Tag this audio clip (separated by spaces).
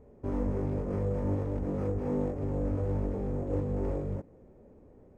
Cello processed aggressive